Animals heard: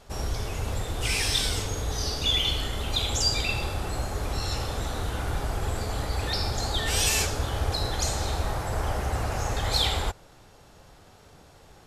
Black-capped Chickadee, Gray Catbird